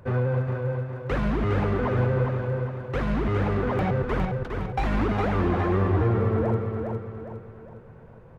Back Turned